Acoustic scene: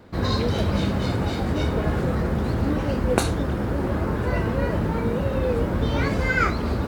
residential area